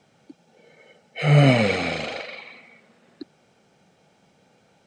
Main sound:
sigh